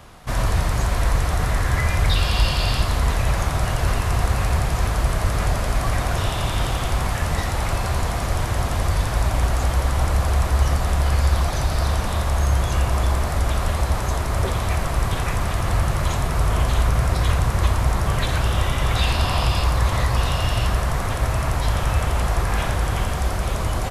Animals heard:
Red-winged Blackbird